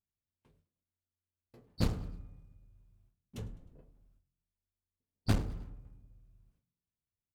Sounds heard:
door, domestic sounds and home sounds